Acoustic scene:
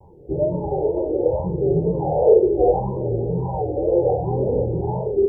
restaurant